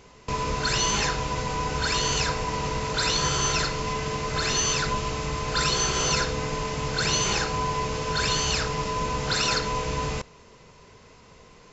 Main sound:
slide rail